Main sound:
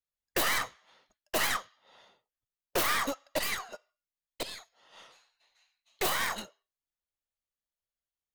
cough